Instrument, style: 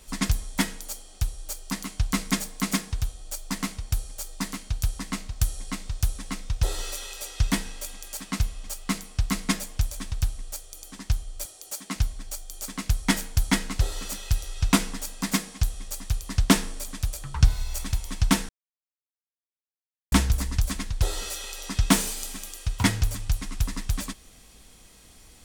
drum kit, jazz